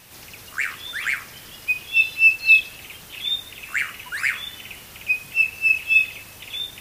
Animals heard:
Slate-colored Boubou, Sulphur-breasted Bushshrike